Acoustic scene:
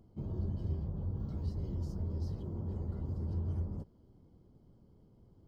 car